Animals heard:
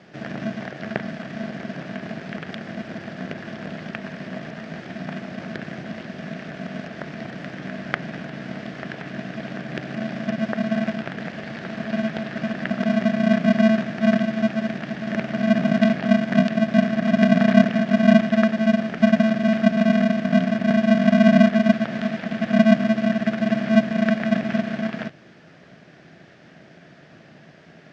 Winter Wren